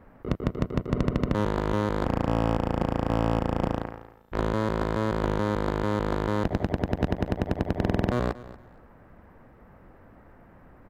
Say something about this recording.
This is a Casio SK-1 I did around a year ago or so From Reeds book plus a video out and 18 on board RCA jacks with another 25 PIN DPI that can run through a breakbox. Noise and Bent Sounds as Usual. Crashes ALOT. Oh and it's not the hardest "mother of bends" Serious, I wore socks and everything.
circuit-bent, noise, school, scenedrop, if-your-crazy, sfx, forground